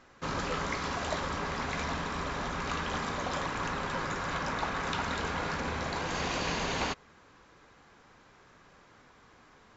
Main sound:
pump